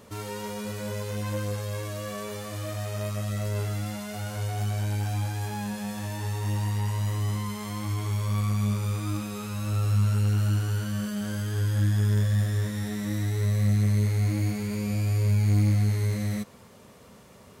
This is a saw wave sound from my Q Rack hardware synth with a low frequency filter modulation imposed on it. Since the frequency of the LFO is quite low, I had to create long samples to get a bit more than one complete cycle of the LFO. The sound is on the key in the name of the file. It is part of the "Q multi 004: saw LFO-ed filter sweep" sample pack.